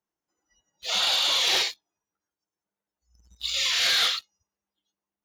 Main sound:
sniff